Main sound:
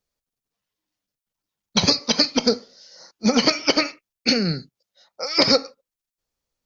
cough